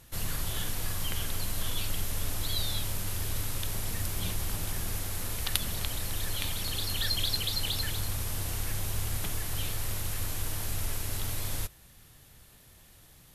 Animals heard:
Eurasian Skylark, Hawaii Amakihi